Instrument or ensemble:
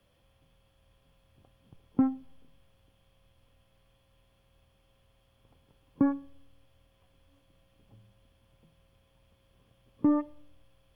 electric guitar